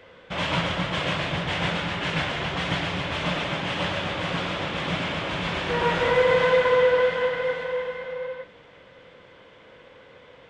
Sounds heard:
train, rail transport, vehicle